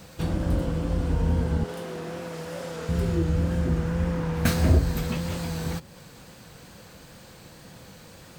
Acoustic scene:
bus